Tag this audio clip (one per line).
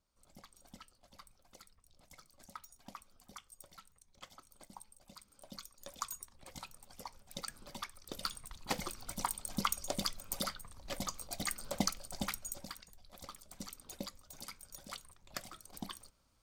bark
dog
growl
howl
husky
malamute
moan
sled-dog
wolf